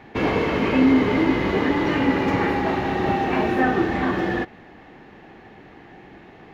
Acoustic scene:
subway